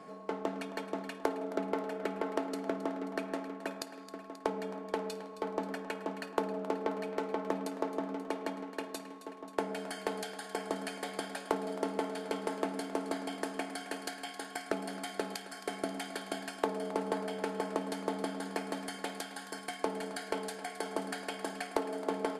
Loop - Night Run
Simple Percussion Loop